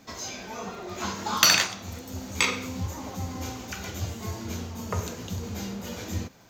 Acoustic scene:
restaurant